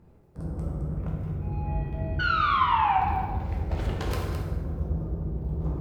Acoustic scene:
elevator